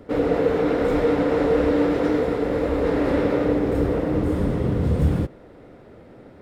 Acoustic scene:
subway